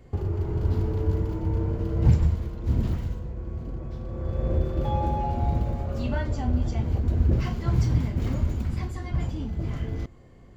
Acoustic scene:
bus